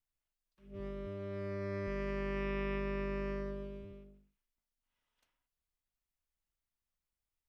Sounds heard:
wind instrument and woodwind instrument, musical instrument, music